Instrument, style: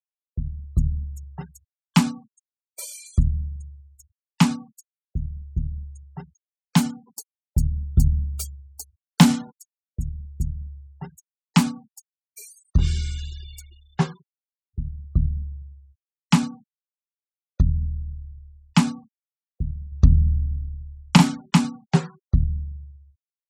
drum kit, rock